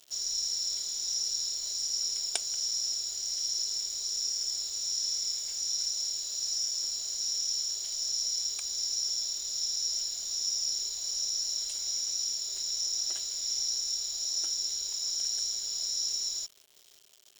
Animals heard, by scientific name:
Boana albopunctata, Physalaemus cuvieri